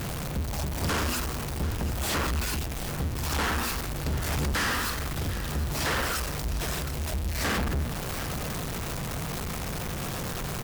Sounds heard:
domestic sounds and home sounds